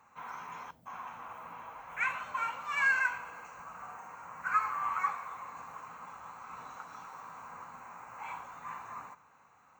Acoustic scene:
park